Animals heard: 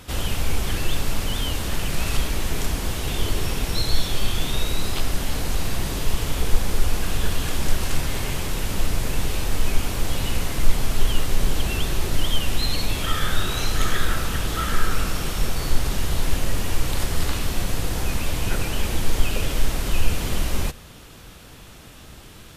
American Crow, American Robin, Black-throated Green Warbler, Eastern Wood pewee, Red-eyed Vireo, Scarlet Tanager